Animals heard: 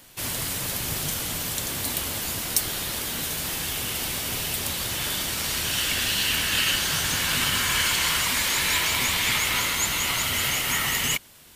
Red-cheeked Cordonbleu